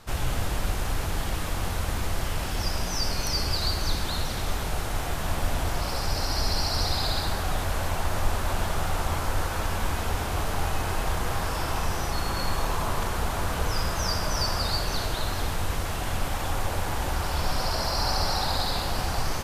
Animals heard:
Black-throated Blue Warbler, Black-throated Green Warbler, Louisiana Waterthrush, Pine Warbler